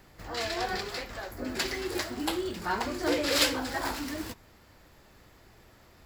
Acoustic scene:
crowded indoor